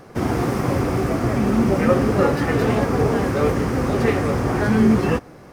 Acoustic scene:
subway